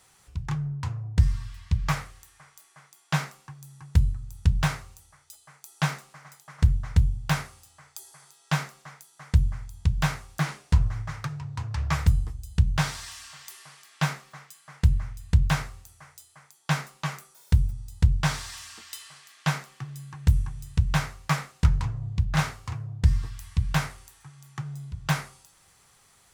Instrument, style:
drum kit, rock